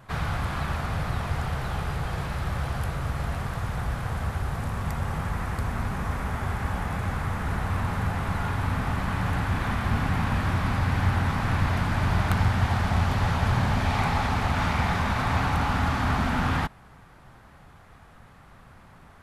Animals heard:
Northern Cardinal